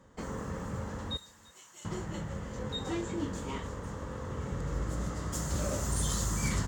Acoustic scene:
bus